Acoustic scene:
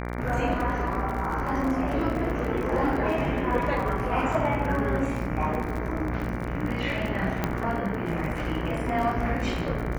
subway station